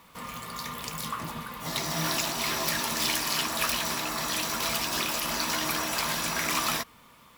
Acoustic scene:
restroom